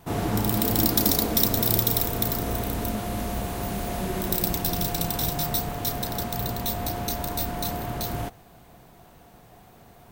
Street cleaner with high pressure water. Traffic in the background. Bus. Horn.
20120212